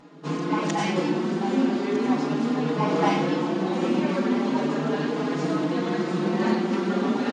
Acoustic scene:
subway station